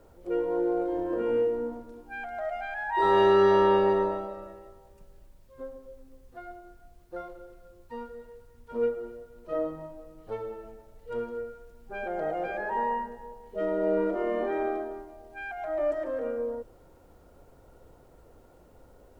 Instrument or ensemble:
wind octet